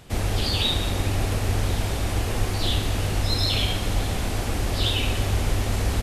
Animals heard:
Red-eyed Vireo